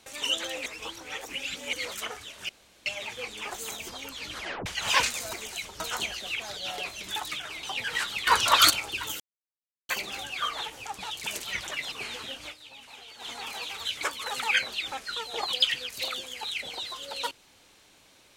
hen house lots of chicks +village voices bg Putti, Uganda MS
chicks, hen, house, lots